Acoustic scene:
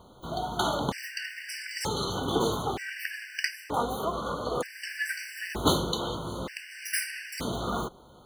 restaurant